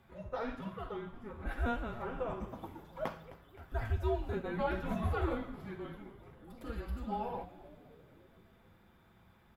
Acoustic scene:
crowded indoor